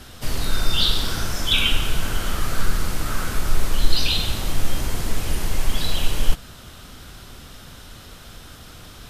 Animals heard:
American Crow, Black-throated Blue Warbler, Red-eyed Vireo